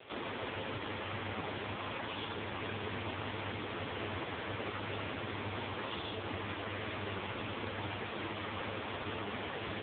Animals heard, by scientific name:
Chorthippus brunneus